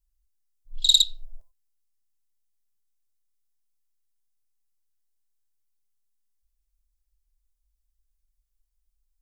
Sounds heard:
cricket, insect, wild animals, animal